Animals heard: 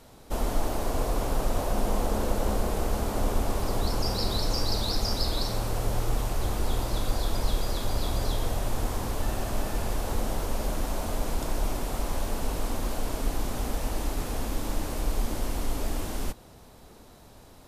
Common Yellowthroat, Ovenbird